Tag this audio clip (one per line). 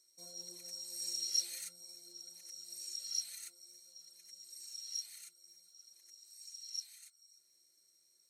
ambient
dark
granular
multi-sample
multisample
synth